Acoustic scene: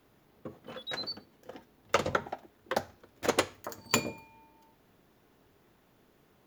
kitchen